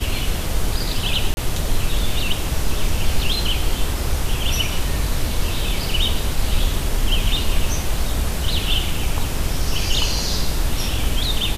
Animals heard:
Chestnut-sided Warbler, Hairy Woodpecker, Red-eyed Vireo